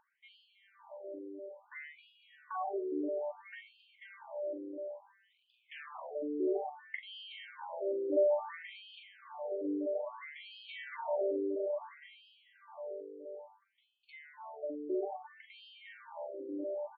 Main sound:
guitar